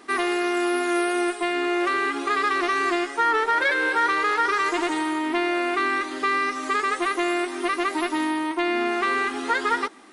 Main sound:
singing